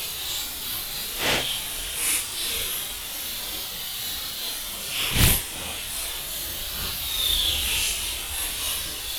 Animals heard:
Hawaii Amakihi